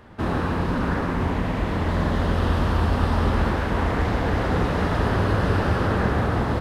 Budapest Thruway
Sound of the M3 thruway near the border of Budapest.
thruway, cars, budapest